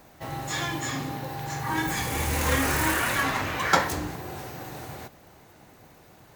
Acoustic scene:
elevator